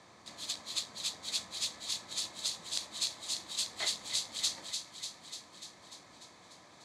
sugar bag01
Small paper sugar bag being shaken. Recording hardware: Apple laptop microphone